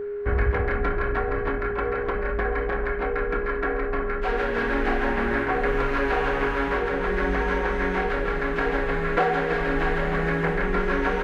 This is music for if you have a super hero who is about to change into his super hero form! or is getting ready to suit up! or a montage of him training and finally he is ready!
Maurice "YoungBlaze" Clopton